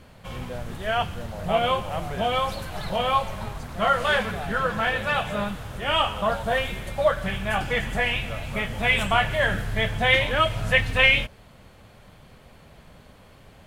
Auction Ambience 1
I went to an auction last week, and recorded some sounds with my Zoom H4n. The auctioneer is fairly close, but not close enough that you don't get any echo. Several cars drive by. People yelling "Yep!". Loopable.
sale, vocals, auction